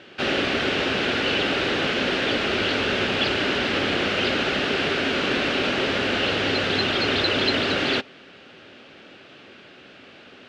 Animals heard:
Hawaii Amakihi, House Finch